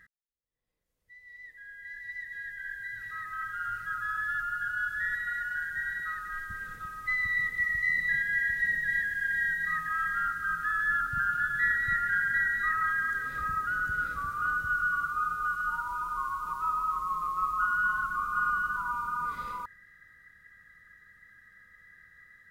Me whistling the folk song oranges and lemons, then added some reverb and delay. (used Logic)